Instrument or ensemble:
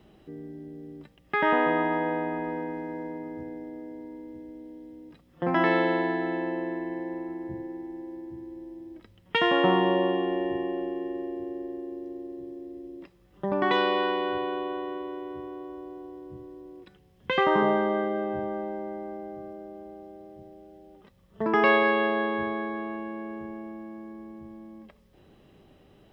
electric guitar